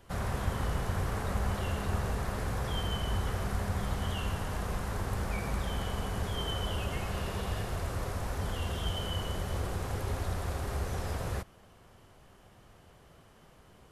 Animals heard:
Red-winged Blackbird